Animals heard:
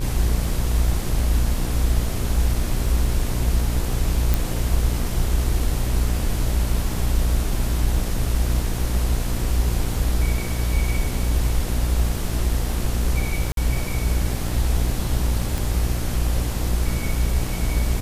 Blue Jay